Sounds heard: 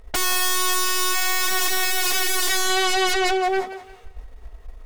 wind instrument and woodwind instrument, musical instrument, music